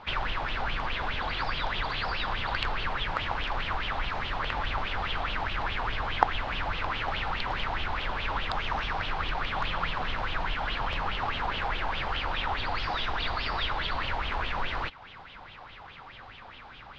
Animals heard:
Common Yellowthroat